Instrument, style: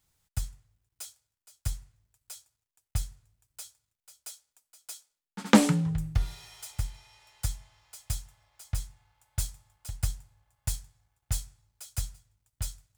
drum kit, rock